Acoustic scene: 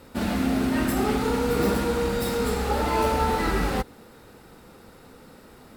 cafe